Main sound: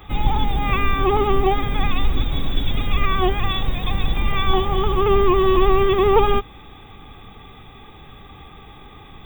mosquito